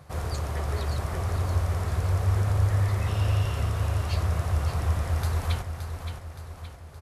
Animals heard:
Red-winged Blackbird